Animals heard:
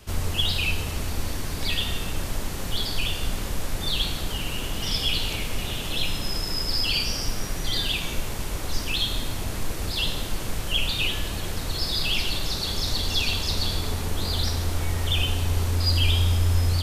Black-throated Green Warbler, Ovenbird, Red-eyed Vireo, Scarlet Tanager, Wood Thrush